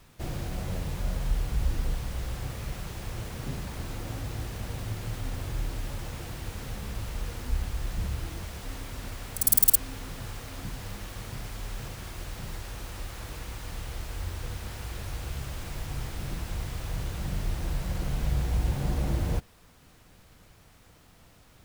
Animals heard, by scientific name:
Euthystira brachyptera